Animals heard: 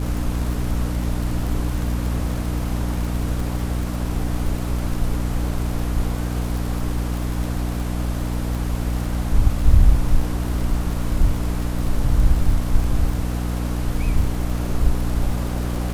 Steller's Jay